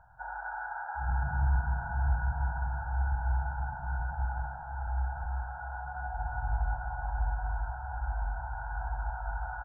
ShadowMaker - Crypt
I have been gone for a while, but the Shadow Maker has continued his dark and twisted work...
The crypt is filled with rotten things. Better not stay here for long.
So go ahead and use it in your projects! I am thrilled to hear from you if you can use it in something. I hope you find this atmospheric evil soundscape inspiring!
Made mostly in Audacity.